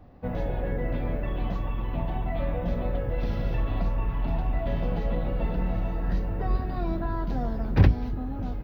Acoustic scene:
car